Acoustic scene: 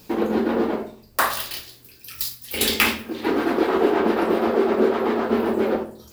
restroom